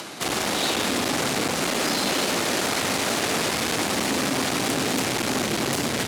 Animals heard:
Red-eyed Vireo